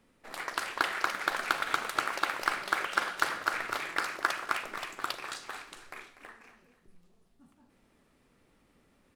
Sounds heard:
applause, human group actions